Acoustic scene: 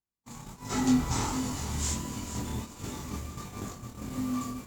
elevator